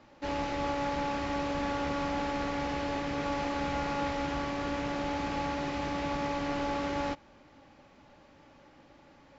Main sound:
fan